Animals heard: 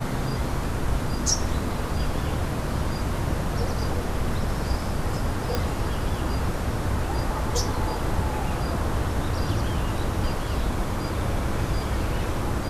Rufous-capped Warbler